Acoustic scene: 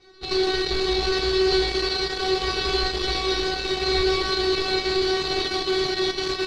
subway station